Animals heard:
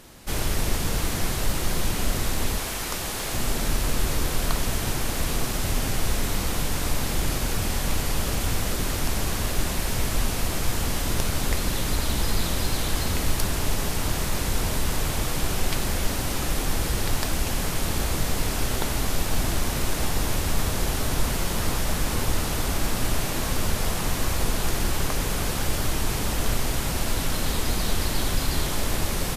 Ovenbird